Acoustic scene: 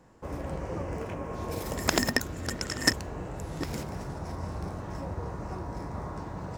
subway